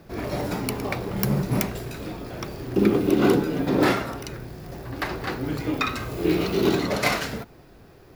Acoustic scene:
restaurant